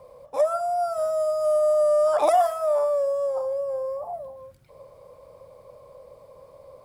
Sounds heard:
dog, domestic animals and pets, animal